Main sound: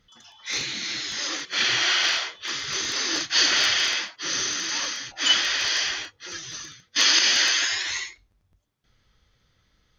sniff